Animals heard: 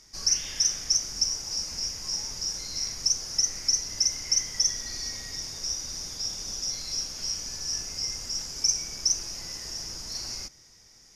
Black-faced Antthrush, Gray Antbird, Hauxwell's Thrush, Purple-throated Fruitcrow, Screaming Piha, unidentified bird